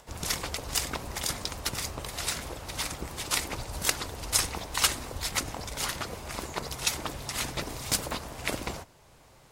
Footsteps, Light Mud, A
Raw audio of footsteps in some semi-watery mud, not nearly as squidgy or moist as the 'Footsteps, Muddy', but still partially squidgy.
An example of how you might credit is by putting this in the description/credits:
foot, footstep, footsteps, light, mud, muddy, squidgy, step, steps